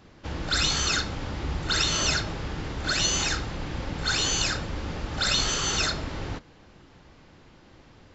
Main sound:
slide rail